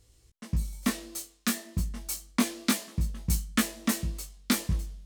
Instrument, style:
drum kit, funk